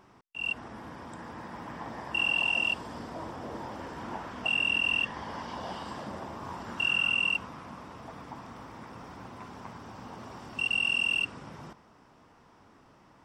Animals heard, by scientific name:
Oecanthus pellucens